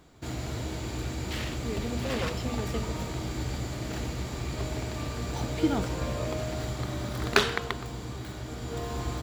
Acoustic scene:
cafe